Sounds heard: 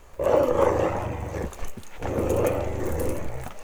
dog, domestic animals and pets, animal